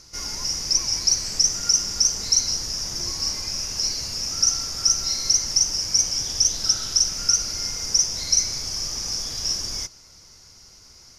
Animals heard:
Dusky-capped Greenlet, Golden-crowned Spadebill, Hauxwell's Thrush, Purple-throated Fruitcrow, White-crested Spadebill, White-throated Toucan